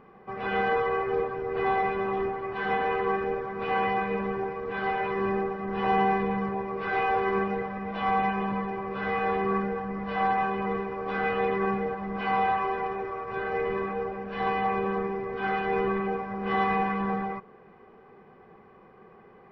this is a Kölner dom bell :aveglocken.videotaped and edited to make it audio(record it the video myself with a blackberry phone!)